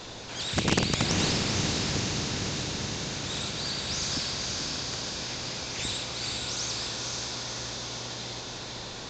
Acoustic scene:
park